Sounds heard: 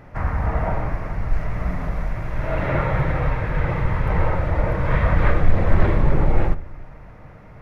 fixed-wing aircraft and airplane, aircraft, vehicle